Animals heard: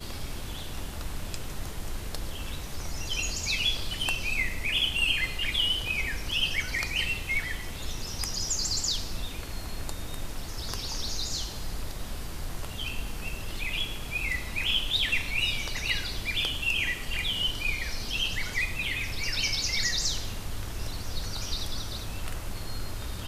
Black-capped Chickadee, Chestnut-sided Warbler, Common Yellowthroat, Hermit Thrush, Red-eyed Vireo, Rose-breasted Grosbeak